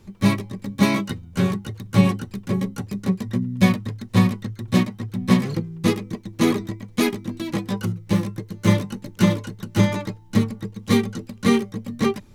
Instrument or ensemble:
acoustic guitar